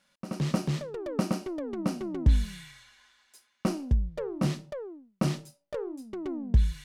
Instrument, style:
drum kit, rock